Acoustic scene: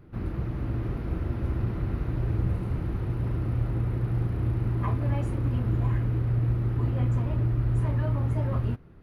subway